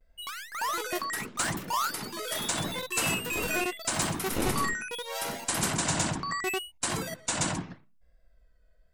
video game
game, play, playing, retro, video